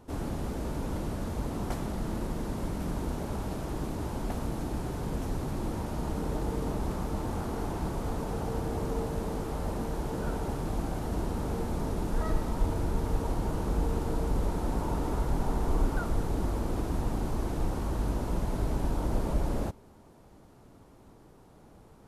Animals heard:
Canada Goose